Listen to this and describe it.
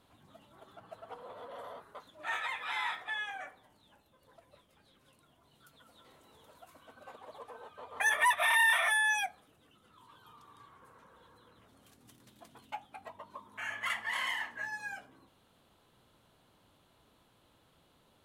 grnaja de gallos. grange of roosters.
granja, gallos, hen, roosters, gallina, grange, chinkens